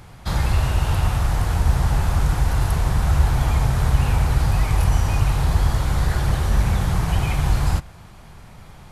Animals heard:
American Robin, Hairy Woodpecker, Ovenbird